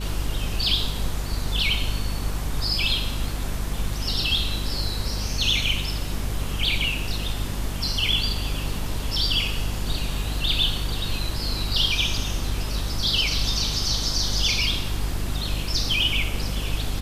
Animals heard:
Black-throated Blue Warbler, Eastern Wood pewee, Ovenbird, Red-eyed Vireo